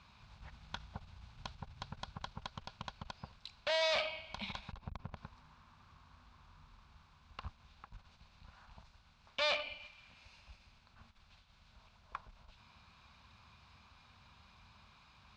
cup-falls-1
A cup falls from the waist down and breaks into the floor, recorded in my classroom with a Zoom.
breaks, ceramic, cup, floor, solid